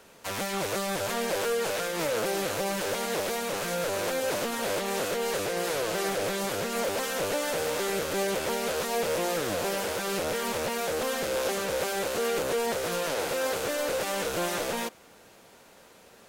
Chaser 2 Flicker
2nd phase to chaser 1 with different bass theory.